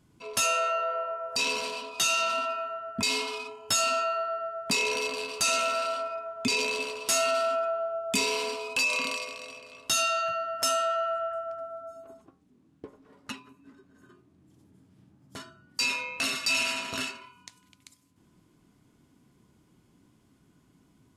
recorded with zoom H2, ready an sliced for morphagene